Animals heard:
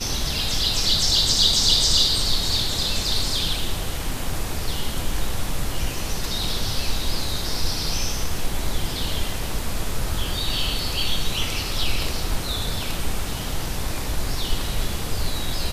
Black-throated Blue Warbler, Black-throated Green Warbler, Ovenbird, Red-eyed Vireo, Scarlet Tanager